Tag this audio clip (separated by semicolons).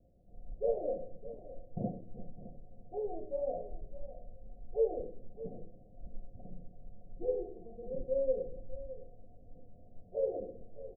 cops; formation; police; rain